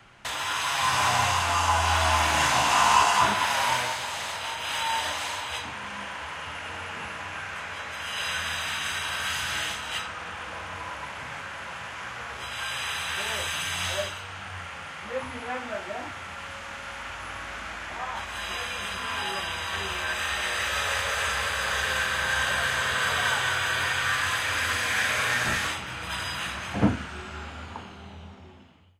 02.10.2015 cutting autoclaved cellular concrete
02.10.2015: around 15.00 p.m. Fieldecordnig made during the ethnographic research on the national road no. 92 in Torzym (Poland).Sound of cutting autoclaved cellular concrete by some workers. Recorded in Motel Chrobry.
fieldrecording, machine, noise, Poland, Torzym, workers